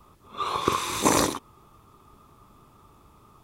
coffee slurp 8
slurping a coffee number 8
slurp, drinking, sucking, espresso, slurping, sipping, cup, coffee, slurps, tea